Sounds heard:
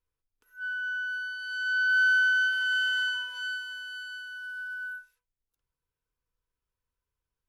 wind instrument and woodwind instrument, musical instrument, music